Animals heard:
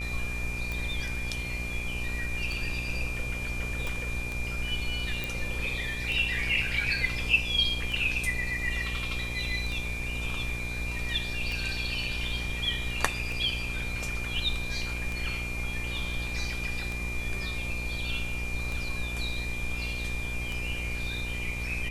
Apapane, Hawaii Akepa, Hawaii Amakihi, Iiwi, Red-billed Leiothrix